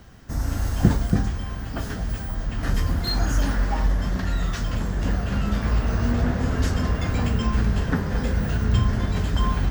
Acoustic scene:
bus